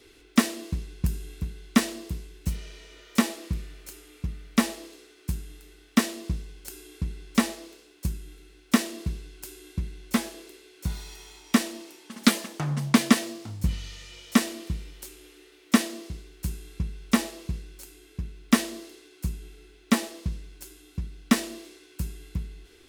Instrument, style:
drum kit, rock